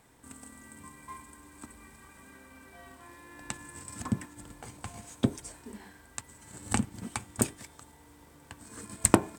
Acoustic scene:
kitchen